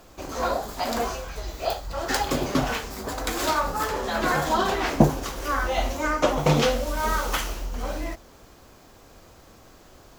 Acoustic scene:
crowded indoor